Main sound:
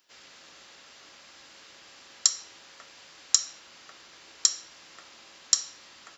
valve